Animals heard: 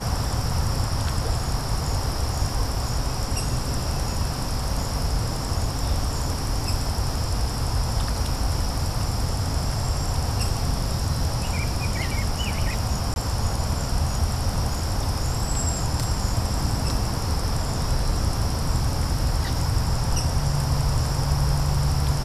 Cedar Waxwing, Rose-breasted Grosbeak